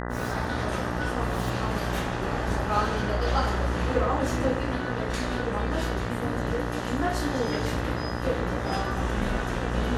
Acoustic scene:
cafe